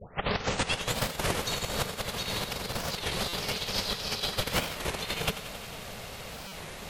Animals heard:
American Robin, Ovenbird, Scarlet Tanager, Tufted Titmouse